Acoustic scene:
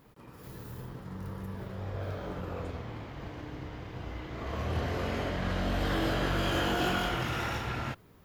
residential area